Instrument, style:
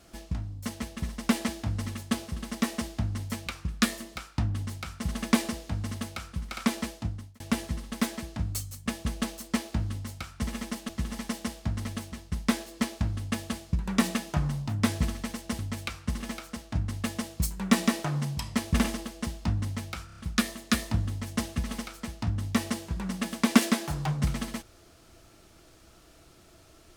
drum kit, latin